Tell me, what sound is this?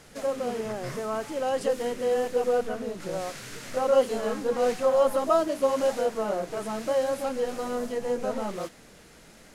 Tibetans reciting prayers at the Jokhang ཇོ་ཁང།
Field recording of Tibetan pilgrims and lay Buddhist practitioners reciting prayers outside the Jokhang temple in Lhasa, Tibet. Dec 2011 with the sound of other pilgrims prostrating, offering mandalas and circumambulating the temple in the background.
ཇོ་ཁང།
chant, temple, prayers, tibetan, buddhist, mandala, tibet, chanting, reciting, dr-1, field, practitioners, prostrations, recording, praying, recitation, lhasa, prostrating, jokhang